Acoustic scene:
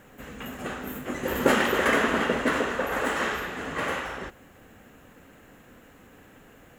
restaurant